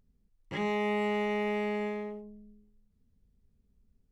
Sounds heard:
bowed string instrument, musical instrument, music